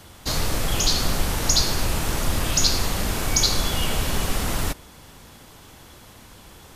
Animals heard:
Hermit Thrush, Least Flycatcher, Red-eyed Vireo